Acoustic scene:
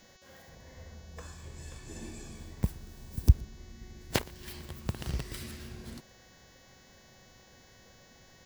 elevator